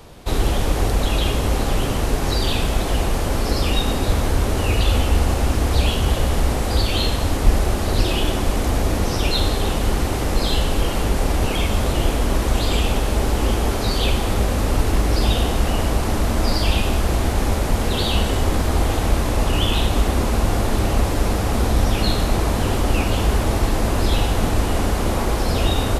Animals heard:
Red-eyed Vireo